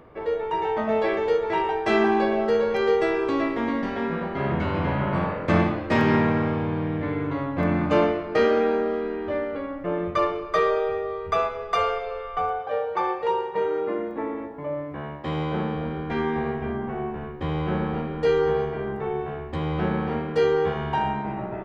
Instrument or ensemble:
solo piano